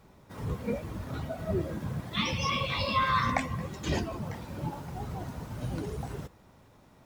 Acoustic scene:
residential area